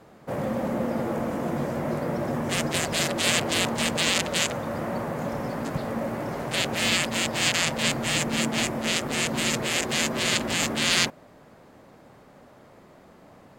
A ant new queen (gyne) digging for her new nest.